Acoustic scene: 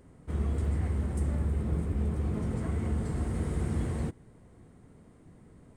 bus